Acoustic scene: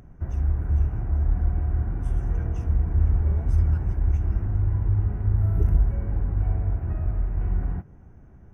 car